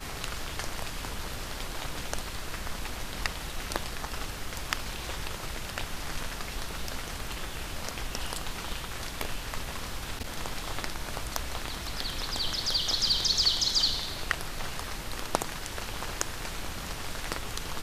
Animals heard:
Ovenbird